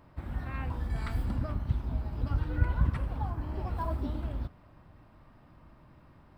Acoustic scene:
park